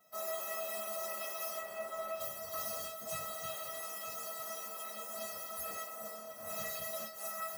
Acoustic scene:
restroom